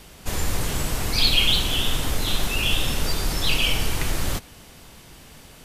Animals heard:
Blackburnian Warbler, Hermit Thrush, Red-eyed Vireo, Scarlet Tanager